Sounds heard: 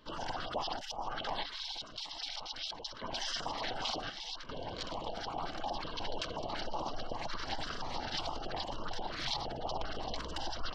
liquid